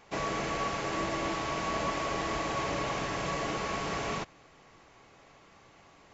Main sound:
fan